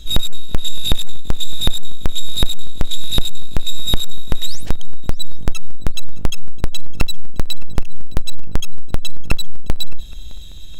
Rhythmic feedback loop generated from a No-Input Mixer